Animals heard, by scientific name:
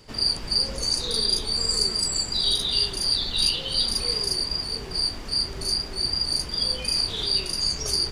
Gryllus campestris